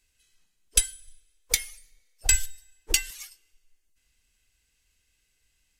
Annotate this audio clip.
Sword Fight
Several sounds of small blades hitting, with unfortunate cheap reverb applied. Recorded using a cheap condenser microphone through a Focusrite Saffire 24 DSP.
sword, slash, blade, fight, movie